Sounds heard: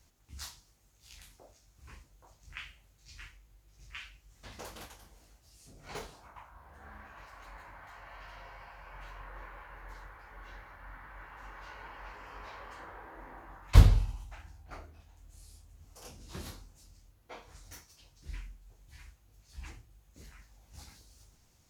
footsteps, window open close